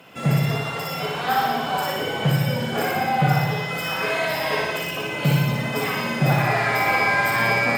Muay Thai fighter's entrance
Muay Thai fighters entrance and dance with traditional thai music